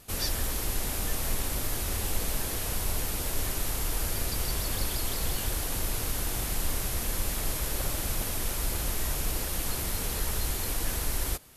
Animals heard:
Hawaii Amakihi